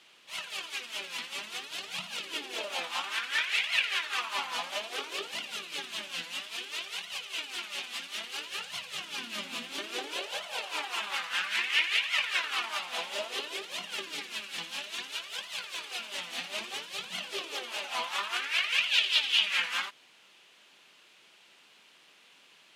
Alien junkyard
A widely panned gritty atmosphere
distorted, panned, metallic, flanged